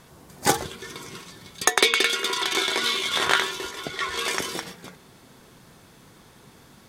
Rolling Can 15
Sounds made by rolling cans of various sizes and types along a concrete surface.
aluminium, can, roll, rolling, steel, tin, tin-can